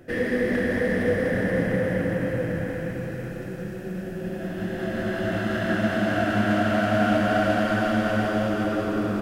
Ghost Voices
Ghost, Strange